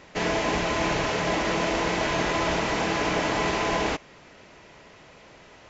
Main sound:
fan